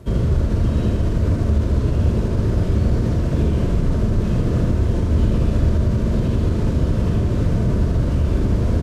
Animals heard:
Hermit Thrush, Red-eyed Vireo